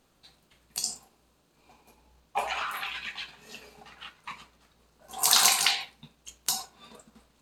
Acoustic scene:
restroom